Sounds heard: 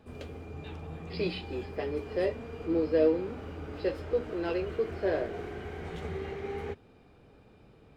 subway and metro and underground, rail transport, vehicle